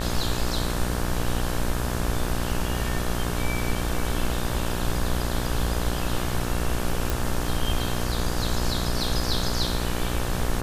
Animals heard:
Hermit Thrush, Ovenbird, Red-eyed Vireo